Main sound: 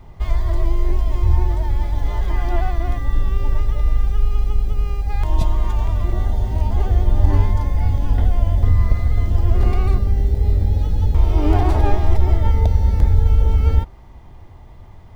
mosquito